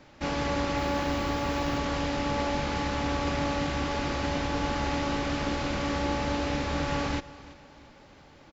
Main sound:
fan